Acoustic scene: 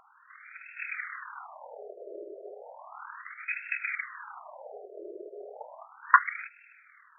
kitchen